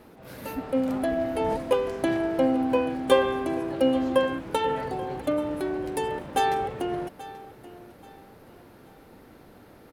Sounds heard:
plucked string instrument, musical instrument, music